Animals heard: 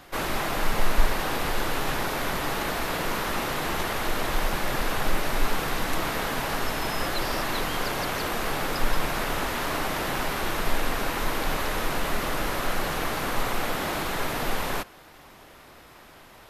White-crowned Sparrow, unidentified bird